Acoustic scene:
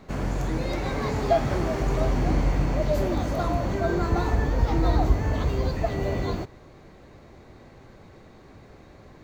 street